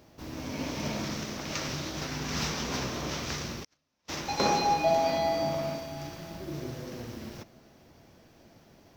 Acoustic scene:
elevator